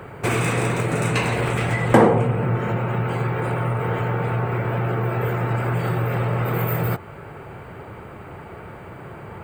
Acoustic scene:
elevator